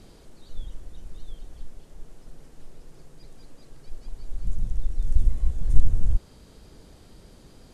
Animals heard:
Hawaii Amakihi